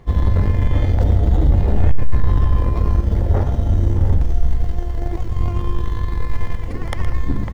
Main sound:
mosquito